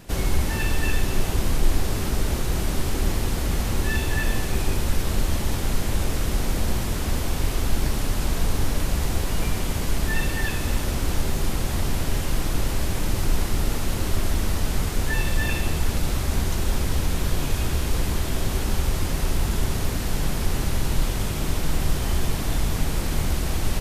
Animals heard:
Blue Jay